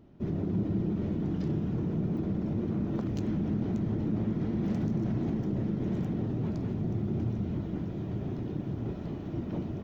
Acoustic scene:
subway